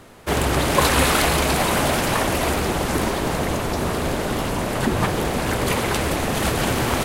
Mar sobre las piedras escollera
Olas de mar pasando por entre las piedras, tomado con el micrófono desde arriba.
Sea waves passing through the stones, recorded from above.